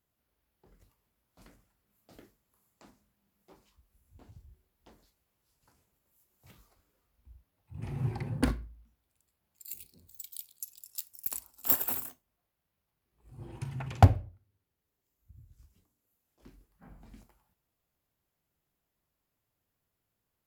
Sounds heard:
footsteps, keychain, wardrobe drawer open close